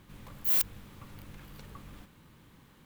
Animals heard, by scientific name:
Poecilimon luschani